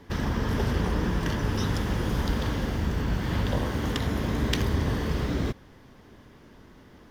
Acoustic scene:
residential area